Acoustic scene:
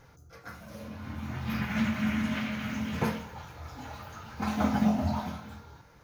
restroom